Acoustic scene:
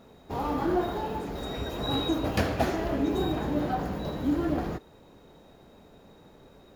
subway station